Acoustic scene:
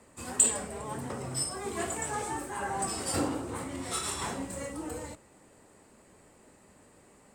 restaurant